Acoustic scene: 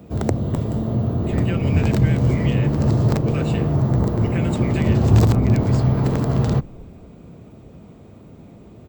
car